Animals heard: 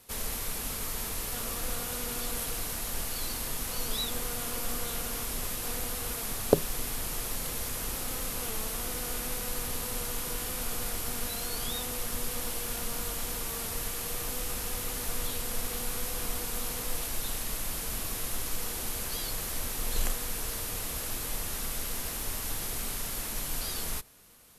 Hawaii Amakihi